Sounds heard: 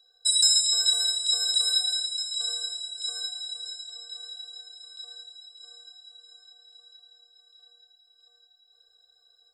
bell